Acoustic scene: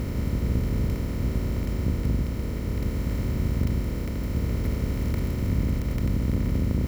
park